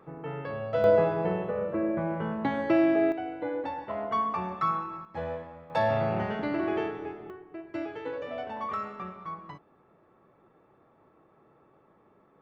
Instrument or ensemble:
solo piano